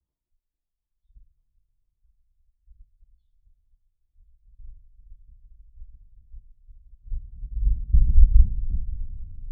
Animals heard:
Hawaii Amakihi